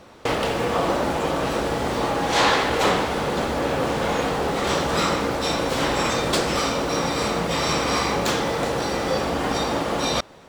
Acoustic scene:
restaurant